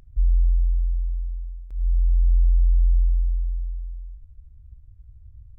A subbass sine wave with a slow throb volume envelope and some panning action, designed to work well as a loop or a sample. Created with ableton and audacity.